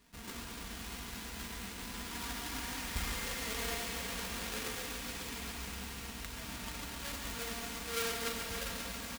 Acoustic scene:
subway station